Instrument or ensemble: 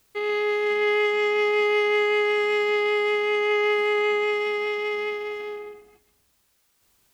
viola